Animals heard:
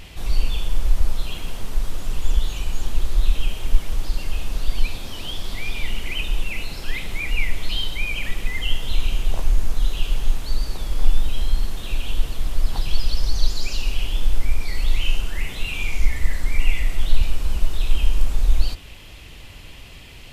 Black-and-white Warbler, Chestnut-sided Warbler, Eastern Wood pewee, Red-eyed Vireo, Rose-breasted Grosbeak